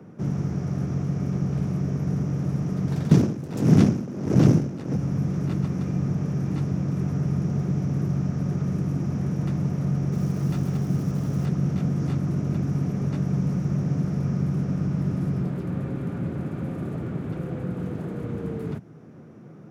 Inside carriage E of Grand Central Train Service from Kings Cross to Mirfield. Recorded using a Zoom H5. Not processed uploaded as is.
Carriage, Central, Grand, Service, Train